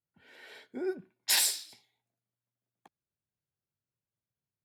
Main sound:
sneeze